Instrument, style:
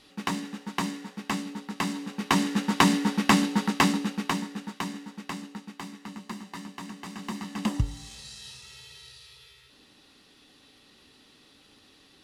drum kit, jazz